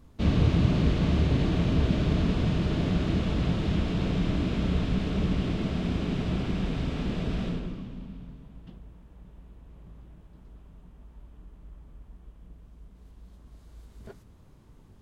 Going through a car wash with two Luhd mics right up against the windscreen, connected to a Zoom H1 recorder.
water, industrial, mechanical, car-wash, carwash, air, machinery